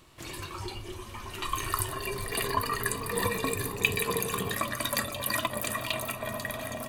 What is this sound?
Recorded in my bathroom with B1 and Tubepre.
faucet, water, sink